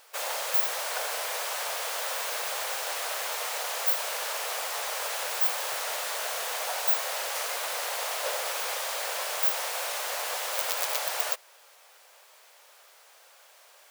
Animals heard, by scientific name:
Ancistrura nigrovittata